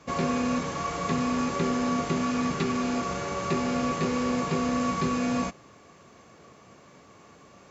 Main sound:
slide rail